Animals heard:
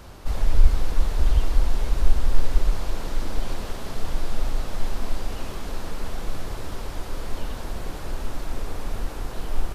Red-eyed Vireo